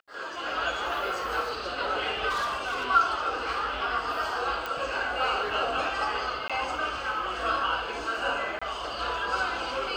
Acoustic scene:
cafe